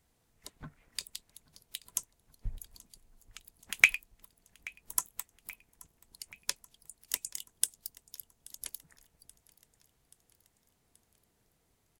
Me crushing a soda can with a seat clamp.